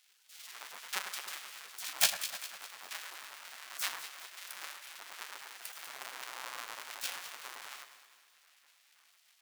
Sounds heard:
wardrobe drawer open close